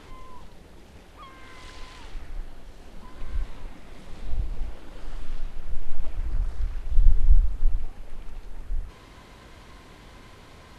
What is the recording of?
Orkney, Brough of Birsay C
Field recording on the Brough on a relatively windless day ..
birsay, scotland